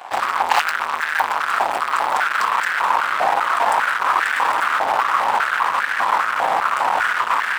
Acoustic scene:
residential area